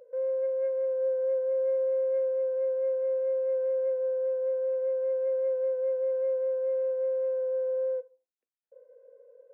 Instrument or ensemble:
ocarina